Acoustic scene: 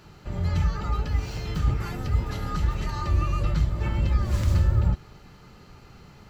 car